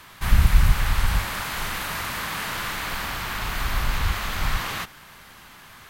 wind in the autumn forest - rear